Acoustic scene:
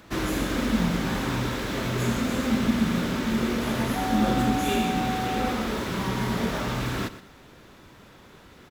cafe